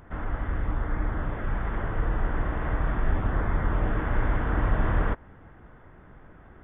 spaceship fly over
The possible sounds of a massive ship hovering from above
alien, ambience, sci-fi, spaceship, drone, space, deep, atmosphere